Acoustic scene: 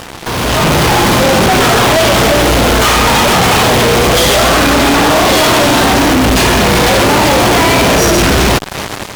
restaurant